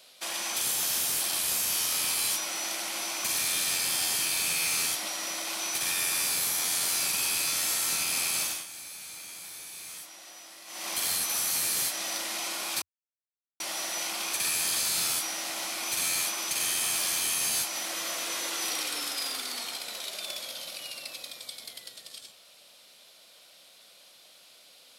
lixadeira elétrica
lixadeira, mquina, motor